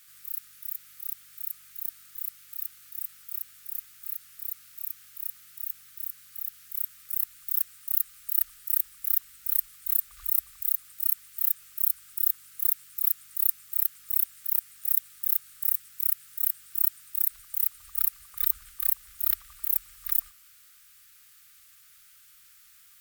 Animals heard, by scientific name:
Platycleis sabulosa